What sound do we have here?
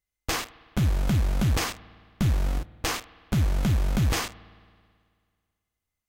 Atari ST Beat 04
Beats recorded from the Atari ST
Atari, Drum